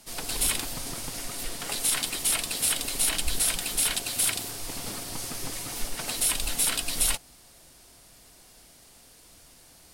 Microchip Sorting Testing
Automated testing and sorting of microchips. Recorded with Tascam DR-40, internal mics.
factory, microchips, sorting